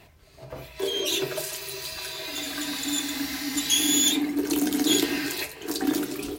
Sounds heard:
running water